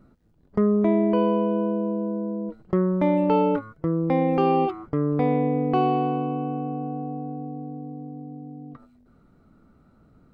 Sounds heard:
guitar, plucked string instrument, musical instrument, music